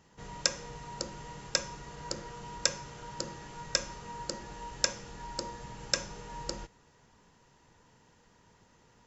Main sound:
valve